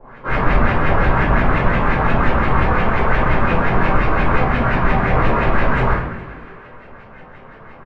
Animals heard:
unidentified bird